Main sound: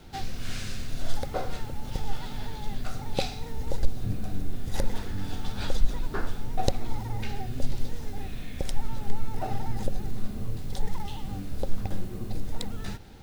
mosquito